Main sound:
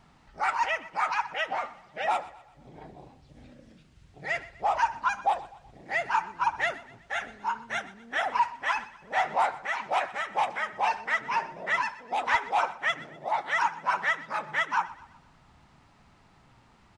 dog bark